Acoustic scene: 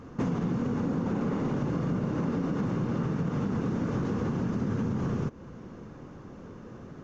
subway